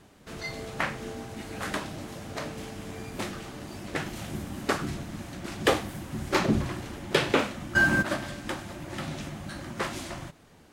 stairs thongs
Not terribly inspiring but a noise you hear in Australia quite often - I think in UK/USA the they may be called flip-flops?
Part of the accidental recording and sound is me walking up a timber tread spiral staircase that happened to be adjacent to the camcorder left on at floor level.
There is a small single chime approx. two thirds the way through which adds a bit of humanity to the take.
chime, flip-flops, shoes, thongs